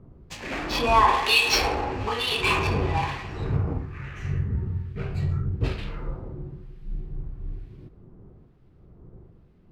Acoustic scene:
elevator